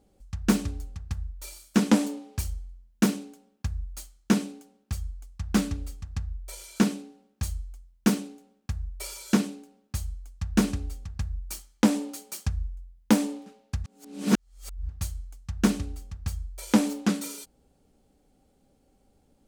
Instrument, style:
drum kit, funk